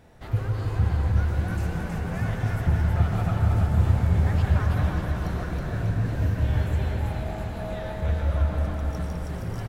Recorded at the Denver St. Patrick's Day Parade with Sonic Studios DSM-6 microphones into a Sony PCM-M10.
parade, marching